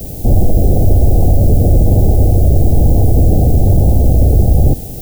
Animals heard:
Black-and-white Warbler, Hermit Thrush, Ovenbird, Red-eyed Vireo